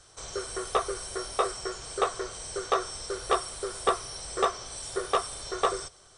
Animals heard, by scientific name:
Boana faber